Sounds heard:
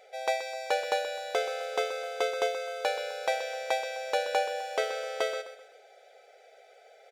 ringtone, telephone, alarm